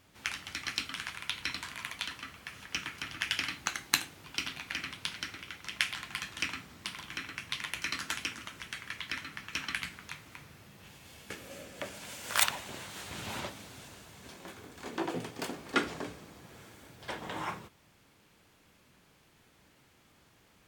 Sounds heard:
keyboard typing, keychain, window open close